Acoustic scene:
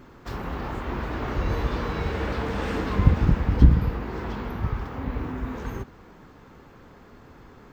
residential area